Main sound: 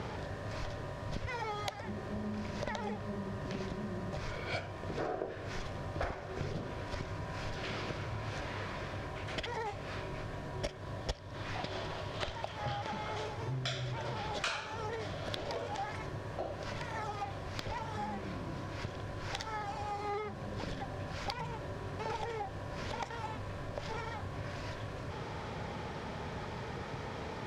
mosquito